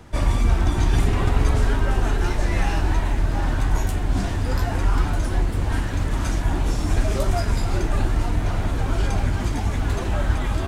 HK Outdoor Restaurant
Mono recording of ambience near a outdoor sea food restaurant in Sai Kung, Hong Kong. It is located very near to the coast, so a little wave sound maybe heard. Recorded on iPod Touch using a capsule mic with iProRecorder Application.